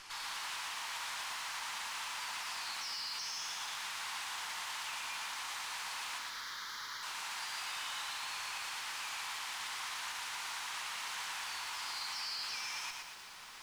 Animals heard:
Black-throated Blue Warbler, Eastern Wood pewee, Ovenbird